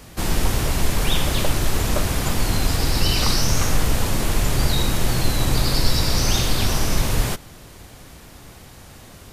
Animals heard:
Black-throated Blue Warbler, Blue-headed Vireo